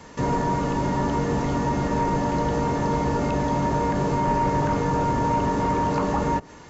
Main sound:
pump